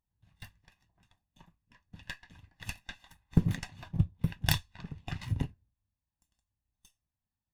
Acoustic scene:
kitchen